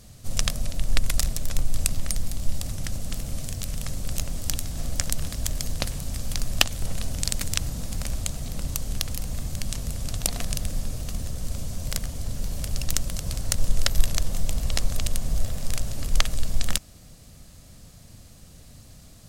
Small Bonfire
Field recording of a mild bonfire about 4' in diameter. Edited to loop.
burn, burning, crackle, fire, fireplace, flame, wood